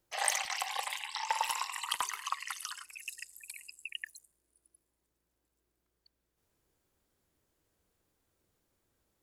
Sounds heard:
water, liquid